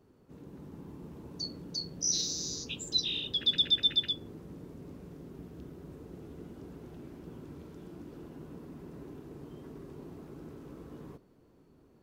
Sherman Sparrow08aug2005
melospiza-melodia, song-sparrow